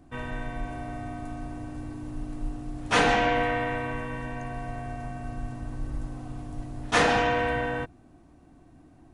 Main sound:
bell